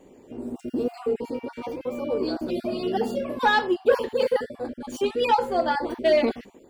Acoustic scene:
cafe